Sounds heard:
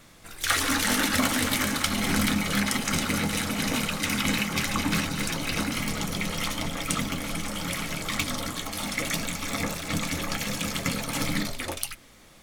bathtub (filling or washing), water tap and faucet, domestic sounds and home sounds